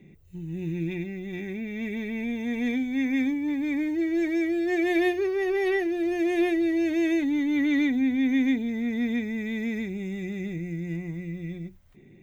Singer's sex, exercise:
male, scales